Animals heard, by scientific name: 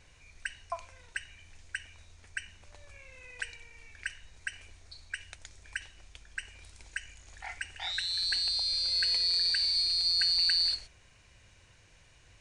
Boana raniceps, Dendropsophus nanus, Elachistocleis matogrosso, Leptodactylus podicipinus, Physalaemus albonotatus, Physalaemus nattereri